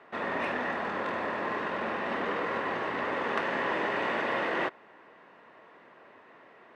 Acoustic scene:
residential area